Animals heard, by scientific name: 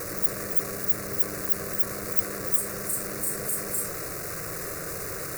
Antaxius spinibrachius